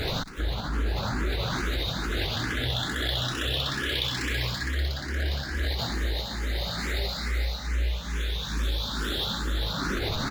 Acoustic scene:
residential area